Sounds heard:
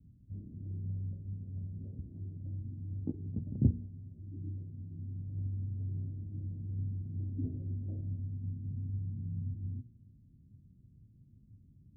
running water